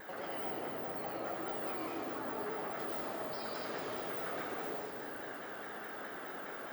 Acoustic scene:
bus